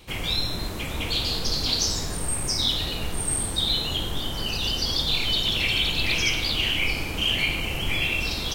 140809 FrybgWb Forest Evening F
Evening in the forest above the German town of Freyburg on Unstrut, located in the valley between a vineyard and Neuenburg Castle.
Natural sounds abound: birds singing, insects, wind in trees and creaking branches, with a very nice "forresty" reverb.
The recorder is located at the bottom of the valley, facing towards the town, which, however, is no longer audible this deep in the forest.
These are the FRONT channels of a 4ch surround recording.
Recording conducted with a Zoom H2, mic's set to 90° dispersion.
4ch, atmo, forest, rural, summer, vineyard, woodland